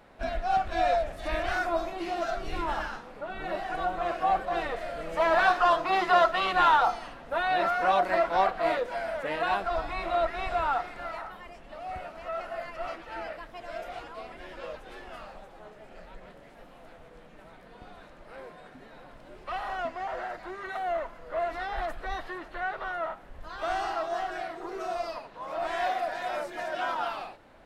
Manifestació PAH: 'vamos de culo'
So enregistrat a la manifestació pel dret a l'habitatge a València, convocada per la Plataforma d'Afectades per les Hipotèques.